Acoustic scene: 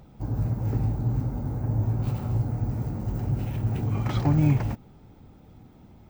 car